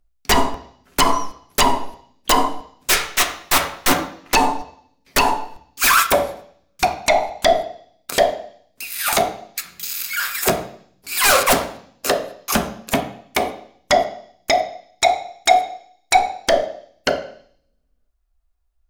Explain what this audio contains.
Pop and Suck 1
Pop and suck sounds. Various different versions. Made with the mouth but applicable for many other applications. Great for animations, comedy etc...
Audia Technica Series 40 Mic Slight natural room reverb.
cork, popping